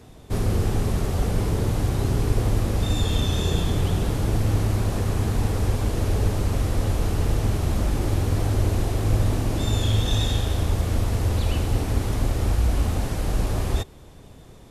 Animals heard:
Blue Jay, Red-eyed Vireo